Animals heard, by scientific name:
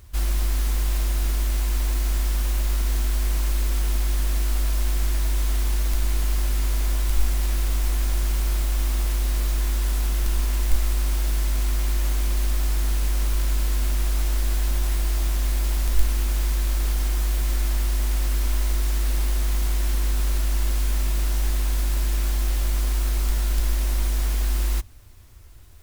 Phaneroptera falcata